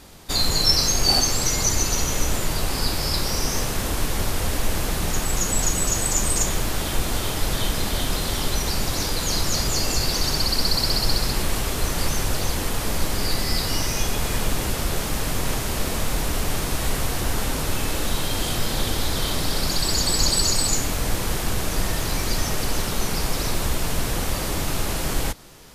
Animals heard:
Black-throated Blue Warbler, Blackburnian Warbler, Hermit Thrush, Magnolia Warbler, Nashville Warbler, Ovenbird, Pine Warbler, Winter Wren